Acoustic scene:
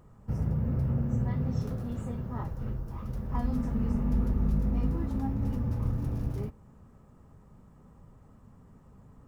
bus